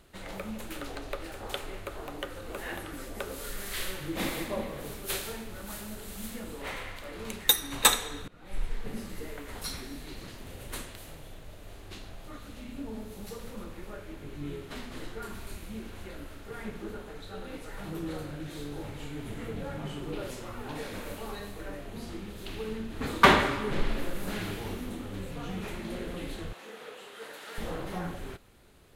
minsk hotel cafe
I am sitting in the small cafe in the lobby of hotel yubilena in minsk. waiting for my friends to come. this is a binaural-recording. some chatting, a tv set, people passing by and me drinking coffee.